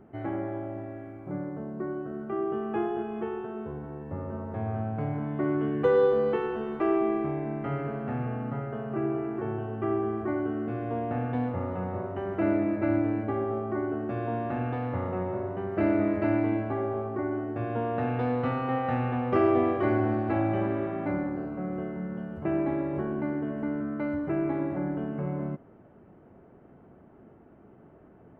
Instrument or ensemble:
solo piano